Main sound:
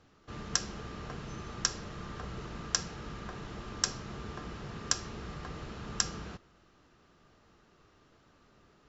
valve